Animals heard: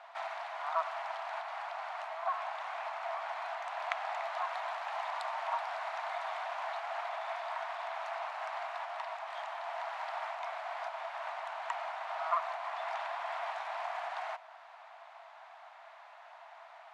Canada Goose